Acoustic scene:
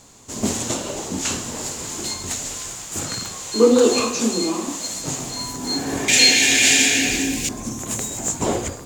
elevator